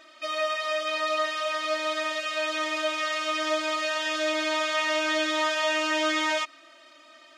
Spook Orchestra [Instrument]